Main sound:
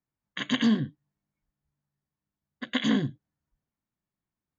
throat clearing